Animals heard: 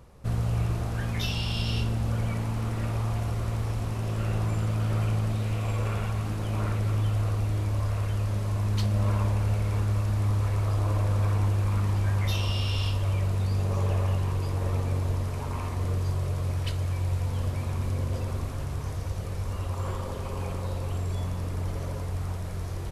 Red-winged Blackbird, Song Sparrow